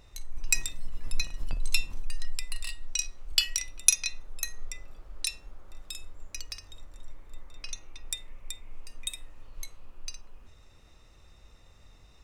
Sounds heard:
chink and clink, glass